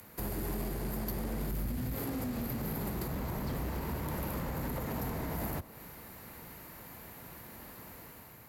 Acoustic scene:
street